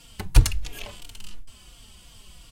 Door Close 01
Office door. Recorded with Zoom H4n.
close, Door, field-recording, handle, open